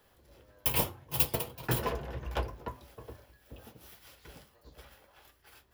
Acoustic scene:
kitchen